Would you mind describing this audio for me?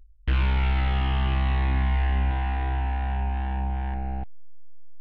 Sample05 (Acid303 B1-3-5-6)
A acid one-shot sound sample created by remixing the sounds of